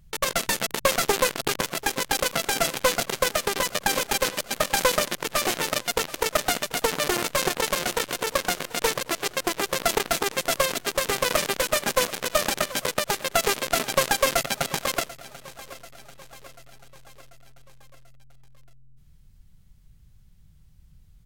ARPS C - I took a self created sound from Gladiator VSTi within Cubase 5, played some chords on a track and used the build in arpeggiator of Cubase 5 to create a nice arpeggio. Finally I did send the signal through several NI Reaktor effects to polish the sound even further. 8 bar loop with an added 9th and 10th bar for the tail at 4/4 120 BPM. Enjoy!